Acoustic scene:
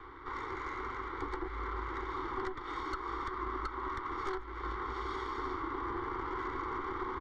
car